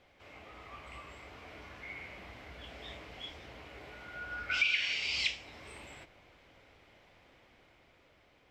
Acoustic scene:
park